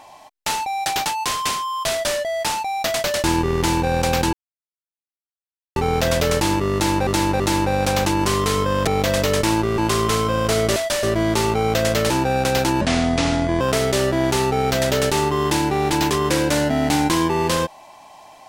Pixel Song #21
Happy, Music, Pixel